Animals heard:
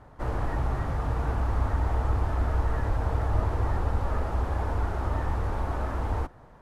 Canada Goose